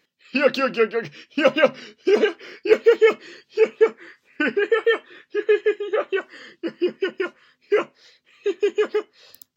Goofy Laugh 2
Another goofy male laugh.
cartoon, comedy, funny, goofy, laugh, male